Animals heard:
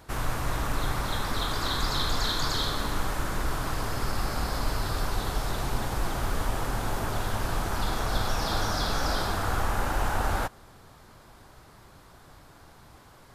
Ovenbird, Pine Warbler